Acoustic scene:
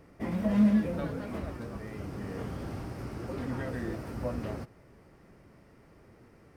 subway